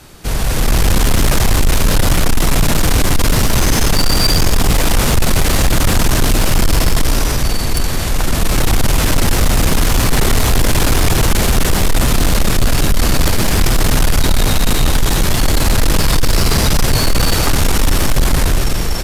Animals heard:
Black-throated Green Warbler, Winter Wren